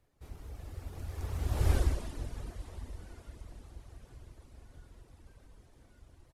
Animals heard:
American Crow